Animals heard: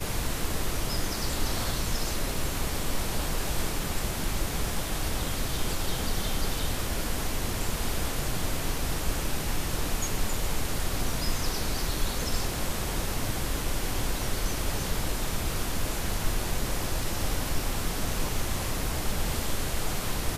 Canada Warbler, Ovenbird